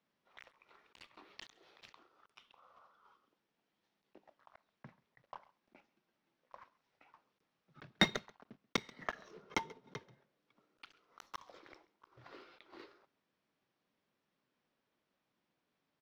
Recording of eating from a small bowl of cereal- done in three and a half minutes. Recorded with a 5th-gen iPod touch. Edited with Audacity.